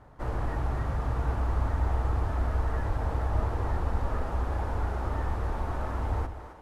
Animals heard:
Canada Goose